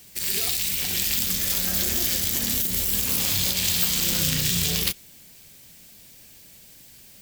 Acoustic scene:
restaurant